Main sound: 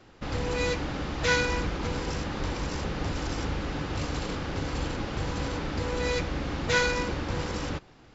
slide rail